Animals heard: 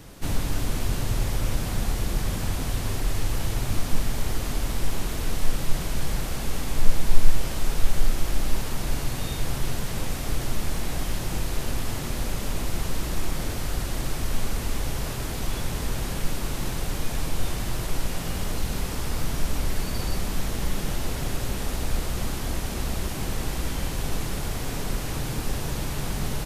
Black-throated Green Warbler, Hermit Thrush